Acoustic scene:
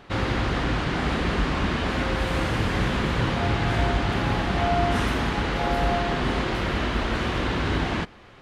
subway station